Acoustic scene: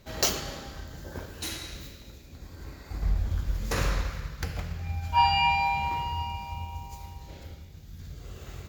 elevator